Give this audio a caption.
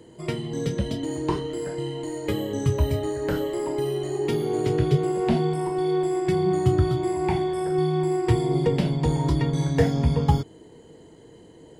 Candyworld Background Music
Background music I made for a game a few years ago, sadly it never got released so I decided to share it with everyone here!
This one was supposed to be used for a candy world level.
Please show my name in the credits if you use my music.
And send me a message and link I'm excited to see what you used it for!
funky, rhythm, beat, rhythmic, fantasy, game, groove